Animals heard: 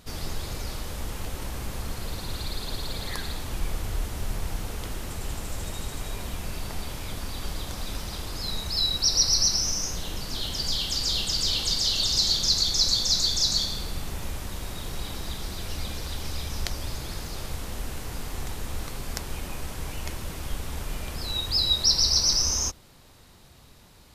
Black-throated Blue Warbler, Chestnut-sided Warbler, Ovenbird, Pine Warbler, White-throated Sparrow